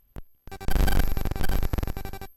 These are TR 505 one shots on a Bent 505, some are 1 bar Patterns and so forth! good for a Battery Kit.
glitch, distorted, higher, 505, beatz, bent, a, than, drums, hits, oneshot, hammertone, circuit